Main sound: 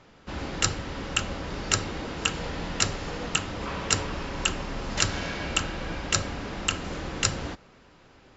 valve